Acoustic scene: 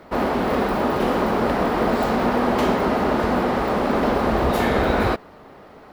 subway station